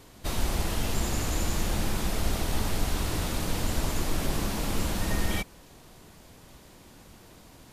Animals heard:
Black-capped Chickadee, Hermit Thrush